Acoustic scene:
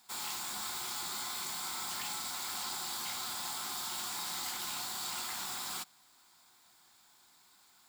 restroom